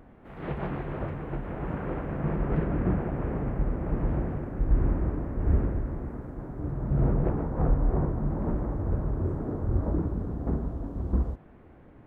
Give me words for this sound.
City thunderclap
ambience, street, Thunder